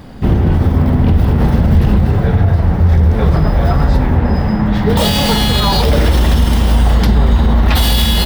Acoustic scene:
bus